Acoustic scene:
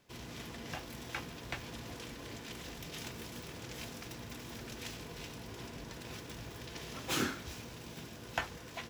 kitchen